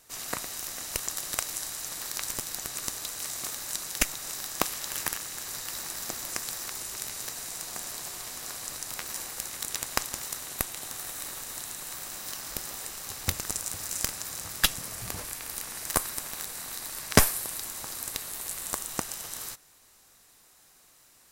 eggs frying 2017
frying eggs in frying pan